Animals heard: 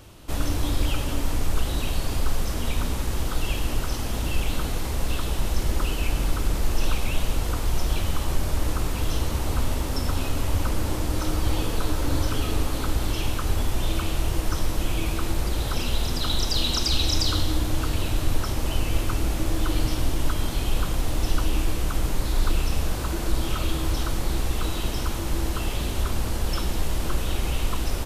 Ovenbird, Red-eyed Vireo, Unknown Mammal